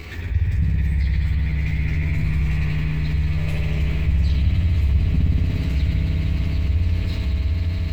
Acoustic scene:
park